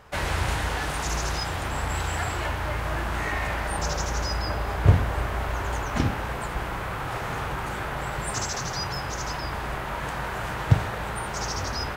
Outside City Nature Ambience Sounds, Birds & Cars
ambiance, ambience, ambient, atmosphere, bird, birds, bird-song, birdsong, calming, city, field, field-recording, forest, general-noise, nature, peaceful, relaxed, singing, sound, soundscape, winter